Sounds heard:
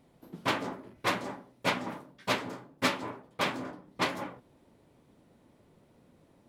tools